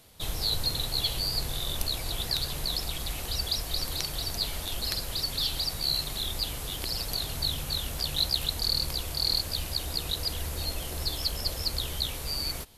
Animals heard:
Eurasian Skylark